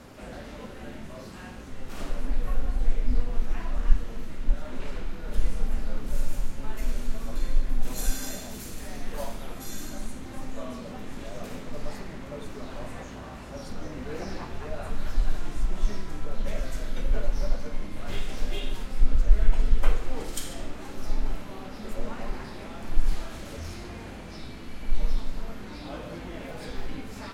Cofee shop Ambience
Coffee Shop Ambience Recording. Loopable. Crowd can be heard talking but the individual words are not audible. Blender and Coffee machine can be heard. Recorded indoors at a street side coffee shop so slight traffic can be heard. Recorded with a Zoom H6 Recorder. Loud atmospheric and noisy ambience.
ambience, coffee, crowd, public, restaurant, OWI, noise, cafe